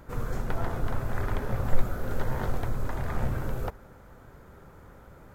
Berlin Metro (Underground) Mechanical Stairs 2008